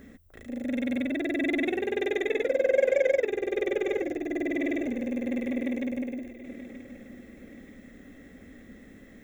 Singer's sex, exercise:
female, arpeggios